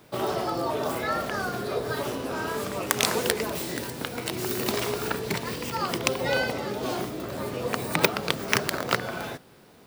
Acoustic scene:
crowded indoor